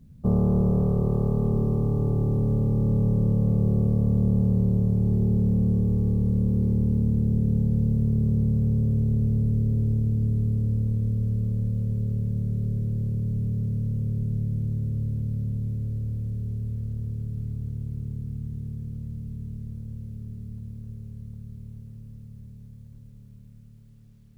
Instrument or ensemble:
grand piano